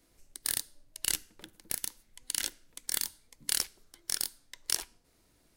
mySound MES Chaima
Barcelona, Mediterania, mySound, Spain